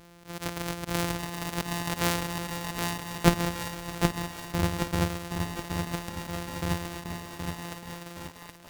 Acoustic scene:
kitchen